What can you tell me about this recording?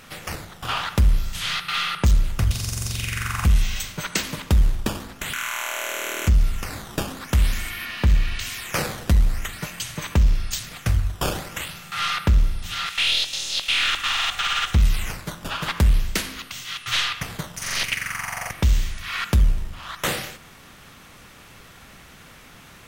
Glitch Drum loop 9d - 8 bars 85 bpm
Loop without tail so you can loop it and cut as much as you want.
percussion-loop, beat, electronic, glitch, drum, loop, drums, drum-loop, groovy, rhythm, percussion